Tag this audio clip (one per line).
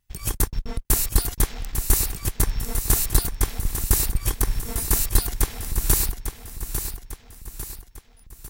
game
samples
synth